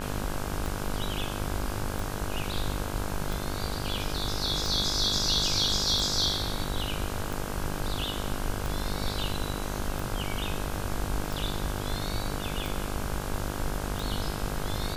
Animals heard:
Hermit Thrush, Ovenbird, Red-eyed Vireo